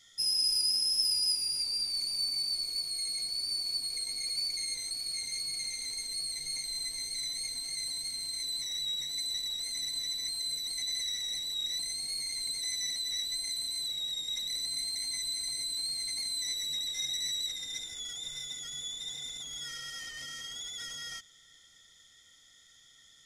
Tea kettle boiling various levels of whistle
Various levels of intensity of whistle
water, steam, fire, brewing, whistle, boiling, teapot, boiling-water, tea, hot, stove, kettle, tea-kettle, boil, whistling